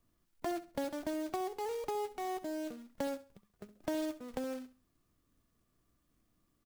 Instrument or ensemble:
acoustic guitar